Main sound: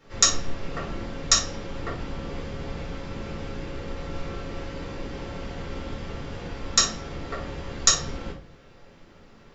valve